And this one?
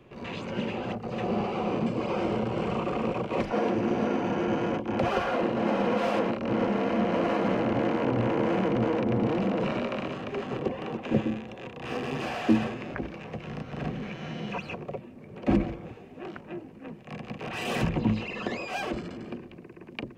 A hydrophone field-recording of sections of ice being levered against the main body of ice in a pond.DIY Panasonic WM-61A hydrophones > FEL battery pre-amp > Zoom H2 line-in.
crack, creak, field-recording, groan, hydrophones, ice, lever, spaced-pair, squeal, thump, trosol, water